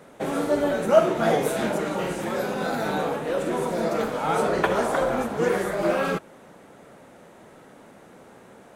A recording of a Bar in Maboneng, South Africa. Interior Ambience - Night - Busy.
Voices of mostly african males talking and drinking